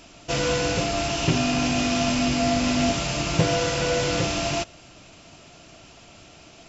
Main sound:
slide rail